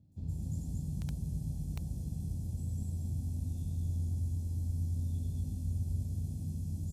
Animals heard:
Black-capped Chickadee, Blue Jay